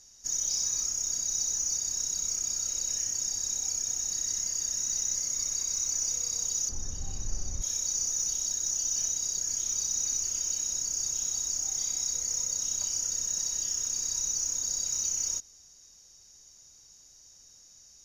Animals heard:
Amazonian Trogon, Buff-breasted Wren, Gray-fronted Dove, Plumbeous Antbird, Ruddy Pigeon, unidentified bird